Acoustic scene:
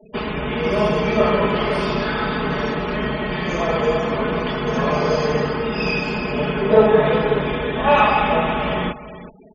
subway station